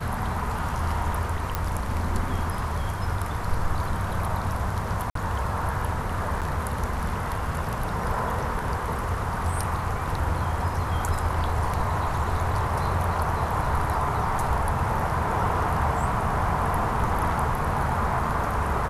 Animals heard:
Song Sparrow, unidentified bird